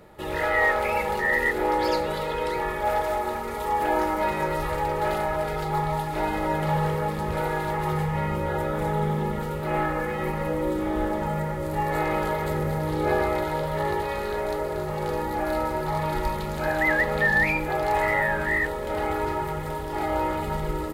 Churchbells Blackbird Watering
Garden bliss, a blackbird
singing, those bells ringing and the sound of watering some plants. All
that was recorded with a Sharp MD-DR 470H minidisk player and the
Soundman OKM II in April 2007.
allotment, blackbird, churchbells, field-recording, garden